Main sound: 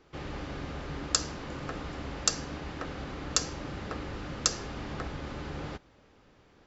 valve